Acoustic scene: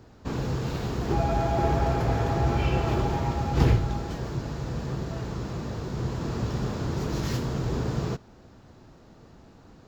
subway